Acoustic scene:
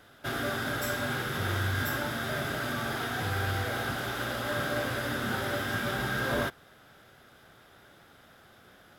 cafe